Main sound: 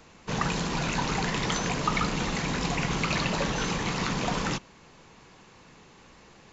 pump